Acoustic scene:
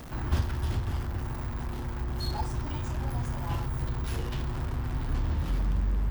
bus